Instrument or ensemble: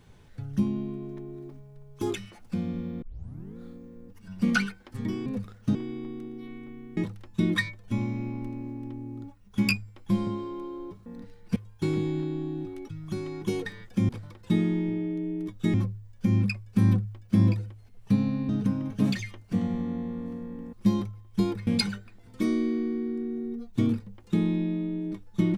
acoustic guitar